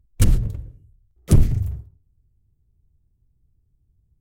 Two big thuds, for something large dropping or walking.
Made for a short film:
room, vibrate, loud, impact, huge, struck, vibrating, enormous